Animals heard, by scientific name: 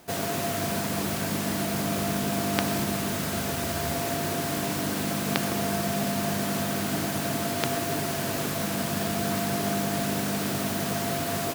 Leptophyes boscii